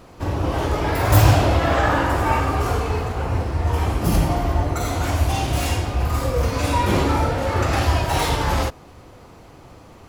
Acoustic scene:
restaurant